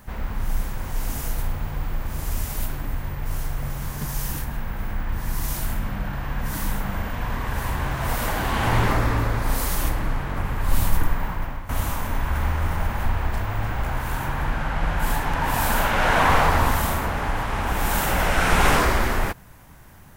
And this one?
Sweeper, and traffic very close
20120116
field-recording, korea, seoul, sweeper, traffic